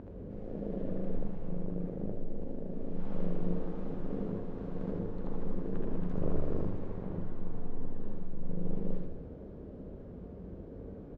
cat purring in bed
Field recording of a purring cat in a bed, so some rusteling of the sheets is expected.
Recorded with a binaural Mic, so it sounds best with headphones
bed, binaural, cat, purr, purring, relax